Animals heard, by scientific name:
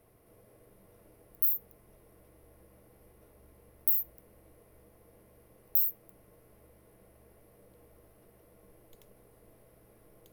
Isophya rhodopensis